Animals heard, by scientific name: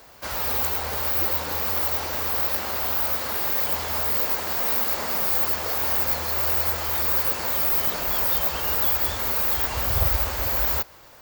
Tettigettula pygmea